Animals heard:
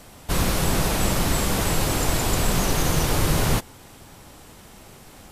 Golden-crowned Kinglet